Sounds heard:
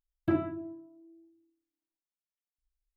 bowed string instrument, musical instrument, music